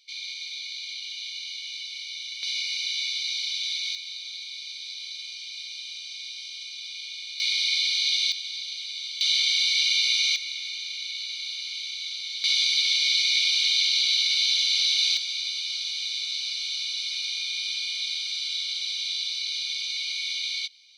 thick synthesized bugscape
swarm, bugs, insect, nature, swamp